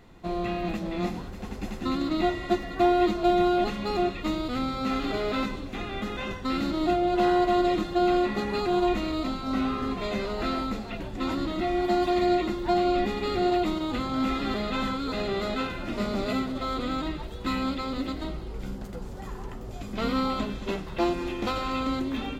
Sax player plays mixture of hit songs at the riverfront of Astana, Jul 16, OMNI mics
Sax player plays mixture of hit songs at the riverfront of Astana city, Kazakhstan, Jul 16, Roland R-26's OMNI mics
Kazakhstan, sax, street, street-musician, ambience, people, crowd, Astana, music, musician